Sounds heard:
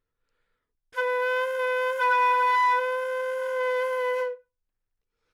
wind instrument and woodwind instrument, musical instrument, music